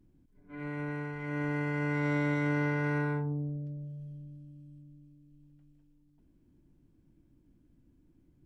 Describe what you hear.
Part of the Good-sounds dataset of monophonic instrumental sounds.
instrument::cello
note::D
octave::3
midi note::38
good-sounds-id::376
dynamic_level::mf
Recorded for experimental purposes